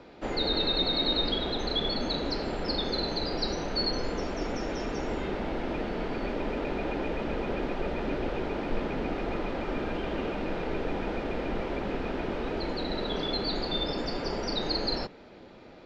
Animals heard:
Black-throated Green Warbler, Hermit Thrush, Northern Flicker, Red-breasted Nuthatch, Winter Wren